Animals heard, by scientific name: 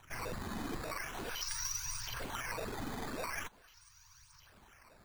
Leptodactylus notoaktites